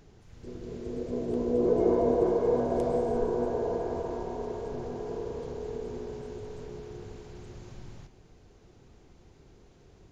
Suspended Cymbal Roll
cymbal, percussion, roll, suspended